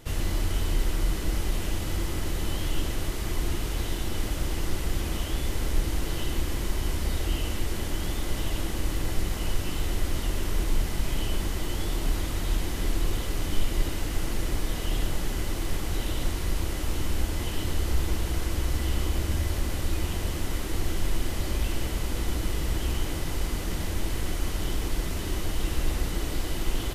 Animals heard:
Blue-headed Vireo